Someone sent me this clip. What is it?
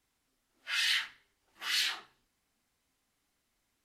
Metal Slide 6a
Metal on Metal sliding movement